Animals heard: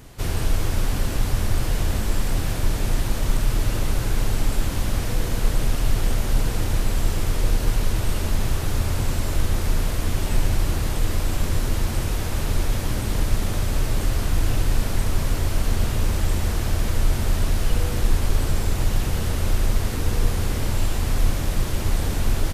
Hermit Thrush